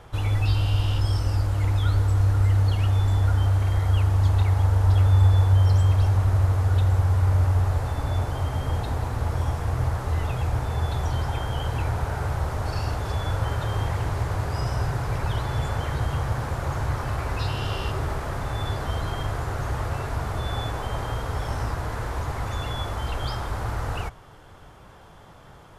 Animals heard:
Black-capped Chickadee, Gray Catbird, Red-winged Blackbird